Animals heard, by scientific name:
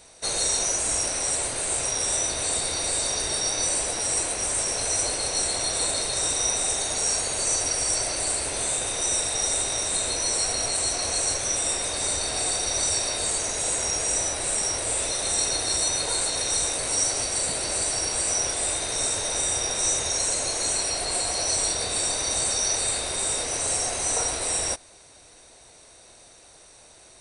Boana faber